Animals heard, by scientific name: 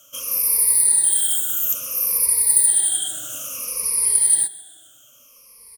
Pholidoptera stankoi